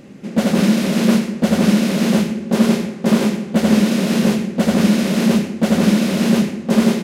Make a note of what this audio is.
Military Snaredrum
Snare drum rolls with military attitude / marching soldiers (also loopable, respective markers within the wave file)
Created with Native Instruments Battery 4 and a lot of reverb
drum, loop, marching, military, snaredrum